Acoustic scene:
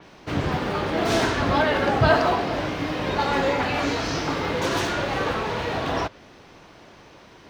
subway station